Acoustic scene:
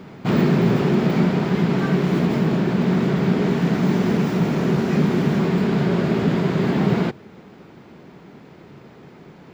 subway station